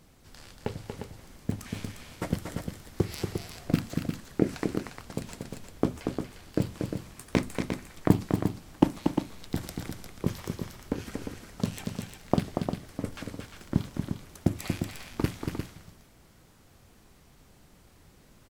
concrete 17a boots walk
Walking on concrete: boots. Recorded with a ZOOM H2 in a basement of a house, normalized with Audacity.